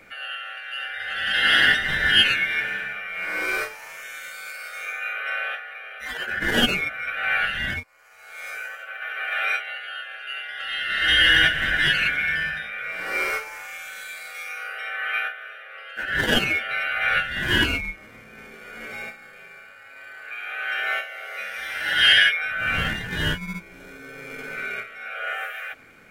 Bells echoing in the dark recesses of a sticky ear cavern.